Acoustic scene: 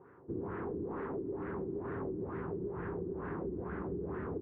park